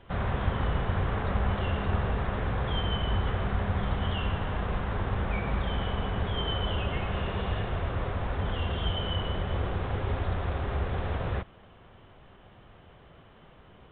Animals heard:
Red-winged Blackbird